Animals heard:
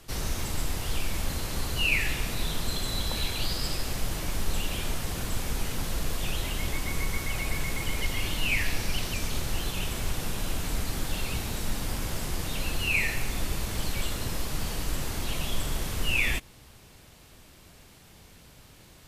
Black-throated Blue Warbler, Eastern Wood pewee, Pileated Woodpecker, Red-eyed Vireo, Veery, Winter Wren